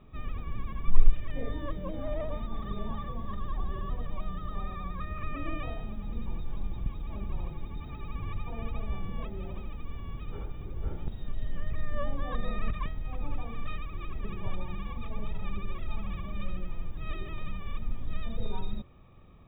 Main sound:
mosquito